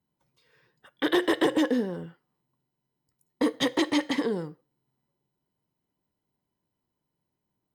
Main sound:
throat clearing